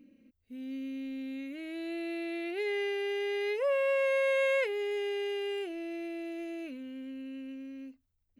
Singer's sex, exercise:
female, arpeggios